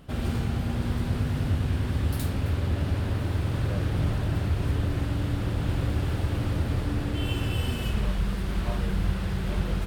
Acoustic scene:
bus